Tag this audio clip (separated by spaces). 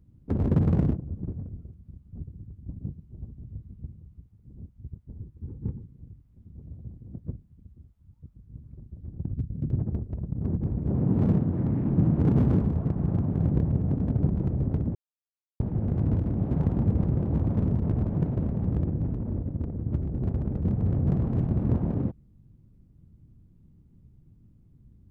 clippedlife dr-40 field-recording porto tascam wind